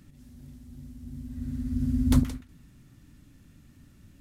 Tape echo feedback, ending abruptly with the sound of a switch. Late 1970s Akai reel-to-reel tape deck.